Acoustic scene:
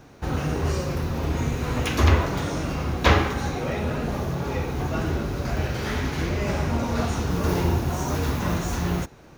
restaurant